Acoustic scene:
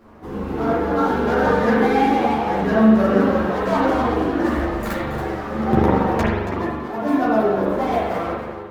crowded indoor